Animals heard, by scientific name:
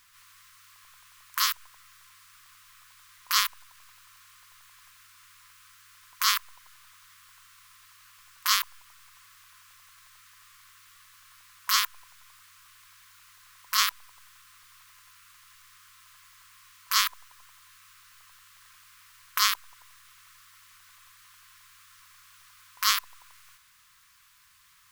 Poecilimon thessalicus